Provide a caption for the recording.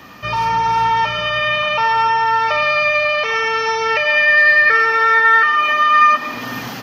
Fire engine Sirens
A collection of Sirens.